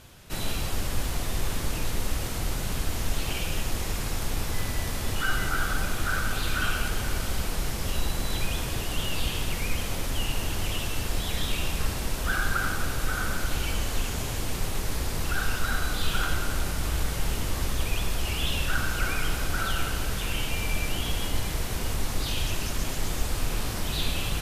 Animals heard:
American Crow, Black-throated Green Warbler, Blackburnian Warbler, Hermit Thrush, Red-eyed Vireo, Scarlet Tanager